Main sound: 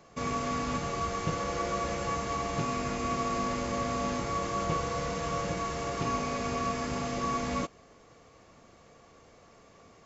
slide rail